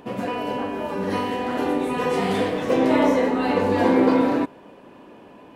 Musicians are preparing for a gig. Everybody plays something else, so the cacophony is extreme. Recorded with Zoom H1.